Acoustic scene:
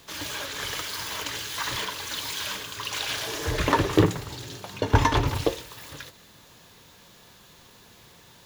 kitchen